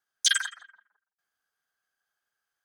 UI Synth 00
An synthesized user interface sound effect to be used in sci-fi games, or similar futuristic sounding games. Useful for all kind of menus when having the cursor moving though, or clicking on, the different options.